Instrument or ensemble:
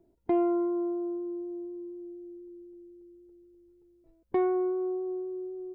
electric guitar